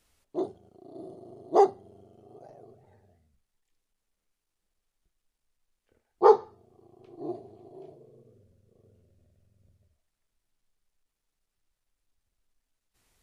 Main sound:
dog bark